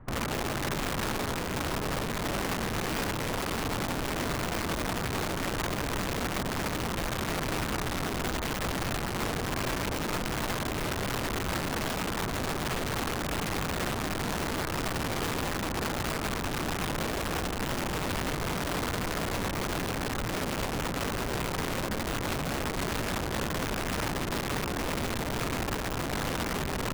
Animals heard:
Black-throated Green Warbler, Ovenbird